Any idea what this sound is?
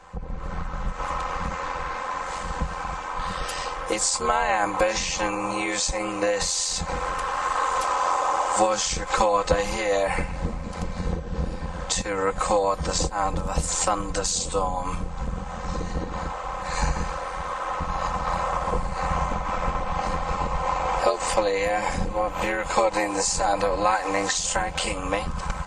recording the sound of hailstones
Field recording of hailstones, plus external and internal commentary by the file's author.
commentary, field-recording